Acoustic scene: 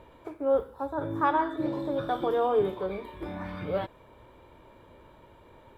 crowded indoor